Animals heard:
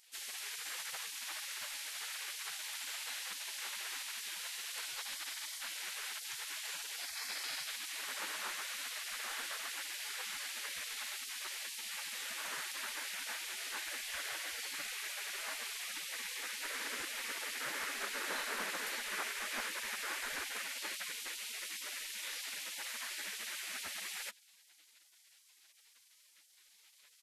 Red-winged Blackbird